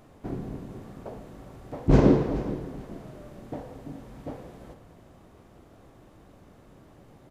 distant firework boom 4
This last one was (obviously) recorded on the 4th of July.
4-july, 4th-of-july, bang, battle, bomb, boom, bullet, explosion, fire-crackers, firecrackers, firework, fire-works, fireworks, fourth-of-july, gun, gunshot, july, july-4, loud-bang, loud-boom, missile, rocket, rockets, war